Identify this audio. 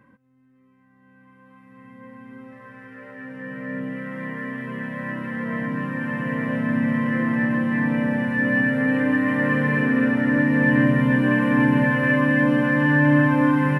Some ambient pad made with flutes
Granular synthesis The Mangle